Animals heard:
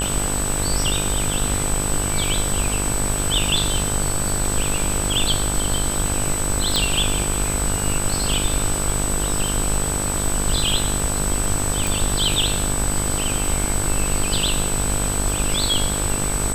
Black-throated Green Warbler, Red-eyed Vireo